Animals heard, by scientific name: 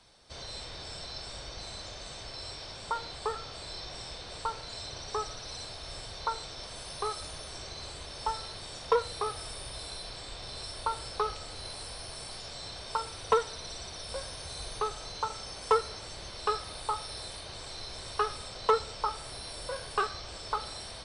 Boana faber